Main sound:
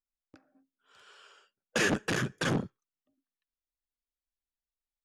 cough